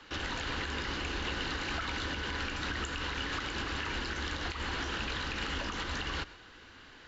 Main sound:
pump